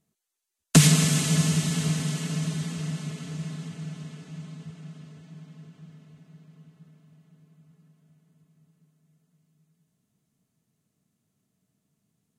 SNARE (House)
This is a snare I made using a preset snare from FL Studio, modified, mixed and mastered on my own.
snare, big, dubstep, house, room